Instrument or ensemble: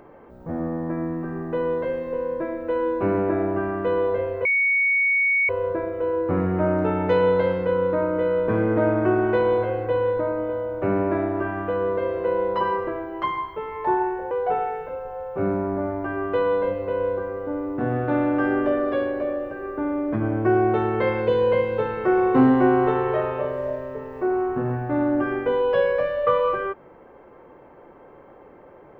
solo piano